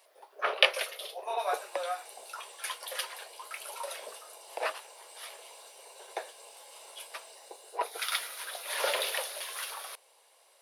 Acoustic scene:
kitchen